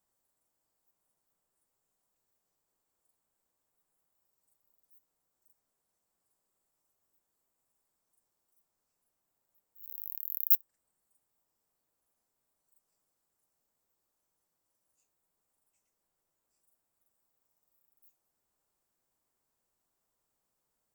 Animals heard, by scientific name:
Poecilimon obesus